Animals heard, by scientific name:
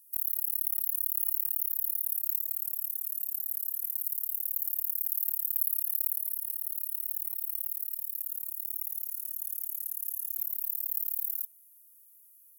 Polysarcus denticauda